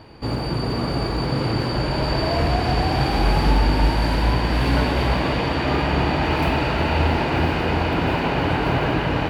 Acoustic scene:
subway station